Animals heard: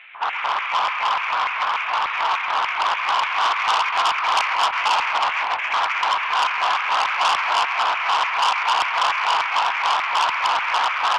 Black-throated Blue Warbler, Ovenbird